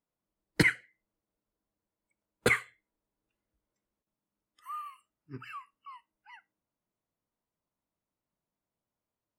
Wounded coughing
a moan for your hurt person needs
dying, groan, moan, wound